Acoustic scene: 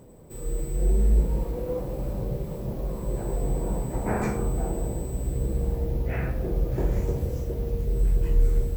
elevator